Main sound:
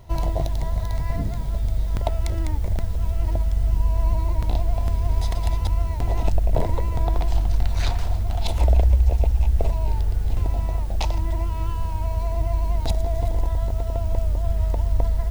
mosquito